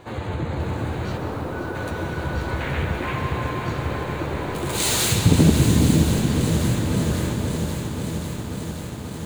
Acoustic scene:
street